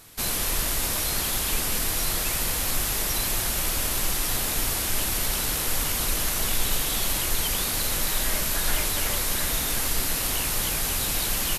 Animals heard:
Erckel's Francolin, Eurasian Skylark